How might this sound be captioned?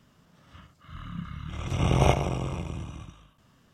Some monster voice.
dragon, monster, reverb, voice, werewolf